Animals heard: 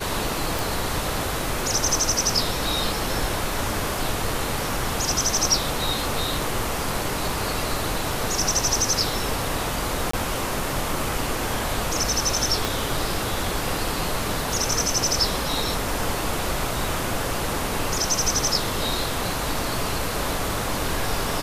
Mountain Chickadee, Yellow-rumped Warbler